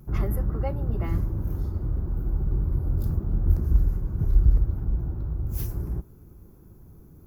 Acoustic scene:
car